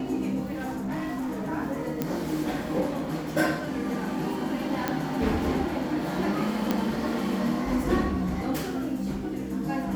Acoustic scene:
cafe